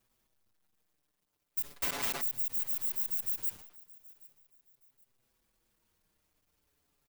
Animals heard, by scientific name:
Phaneroptera falcata